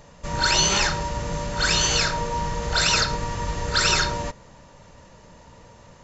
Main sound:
slide rail